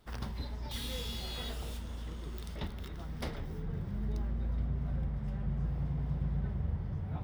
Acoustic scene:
bus